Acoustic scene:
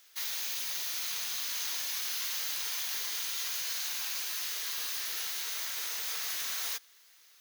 restroom